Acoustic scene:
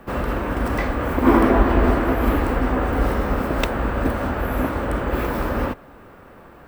residential area